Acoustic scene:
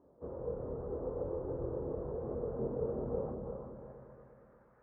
elevator